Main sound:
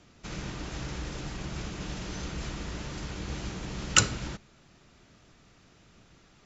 valve